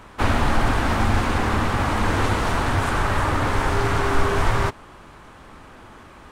Traffic on I95 recorded from about 10 feet from the exit ramp recorded with HP laptop and Samson USB mic.
automotive, field-recording, interstate, traffic